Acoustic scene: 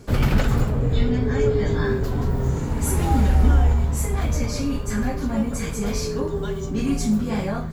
bus